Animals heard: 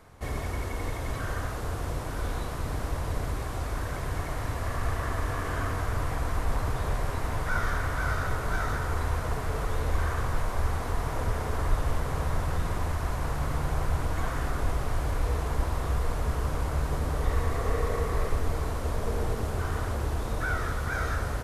American Crow, Red-bellied Woodpecker, unidentified bird